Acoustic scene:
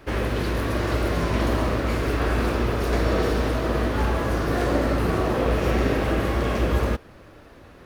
subway station